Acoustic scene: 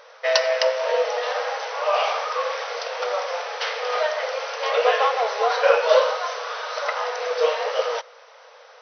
restaurant